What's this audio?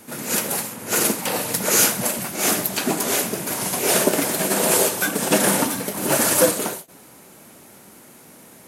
Snow harvesting in Moscow, Russia
cleaning, clean, harvest, snow